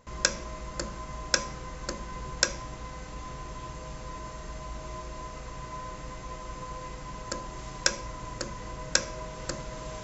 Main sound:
valve